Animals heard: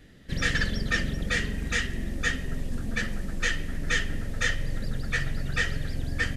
Erckel's Francolin, Hawaii Amakihi